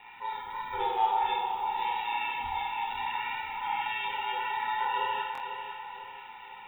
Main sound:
mosquito